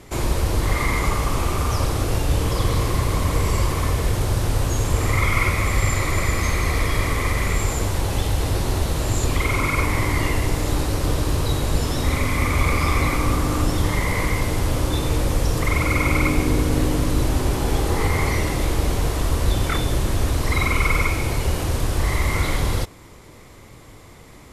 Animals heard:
Cedar Waxwing